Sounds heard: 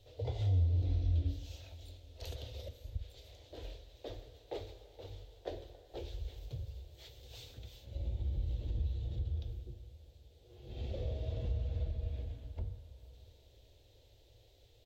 footsteps, wardrobe drawer open close